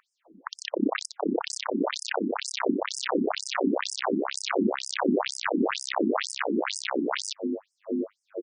long sweep up fx 4
long sweep up fx usefull for film music or sound design. Made with the synth Massive, processed in ableton live.
Enjoy my little fellows
tension, white, uplifter, sound-design, sfx, ambient, fx, effect, pad, up, noise, long, sci-fi, strange, sweep, electronic, synth, atmosphere